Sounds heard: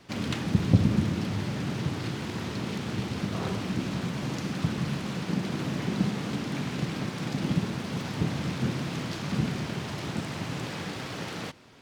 thunder, rain, thunderstorm, water